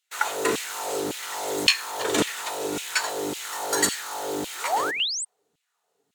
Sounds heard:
coffee machine, cutlery dishes, running water